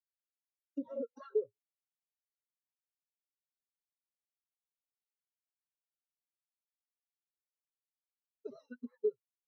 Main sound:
cough